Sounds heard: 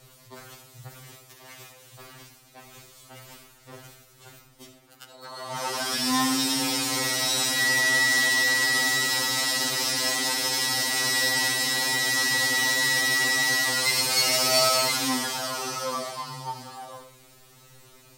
footsteps, vacuum cleaner